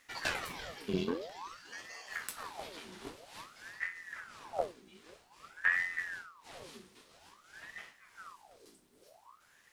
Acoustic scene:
restroom